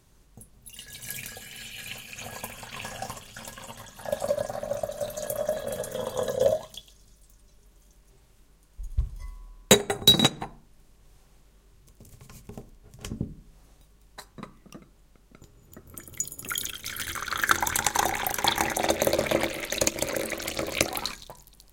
201122 05 A Nice Cup of Tea
The porcelain teapot lid is lifted, water is poured in and the lid replaced. a cupful is poured, the liquid is stirred and the spoon returned to the saucer. A drink is taken and an appreciative 'ahhh' is heard.